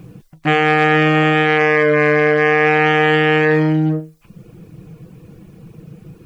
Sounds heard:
wind instrument and woodwind instrument, musical instrument, music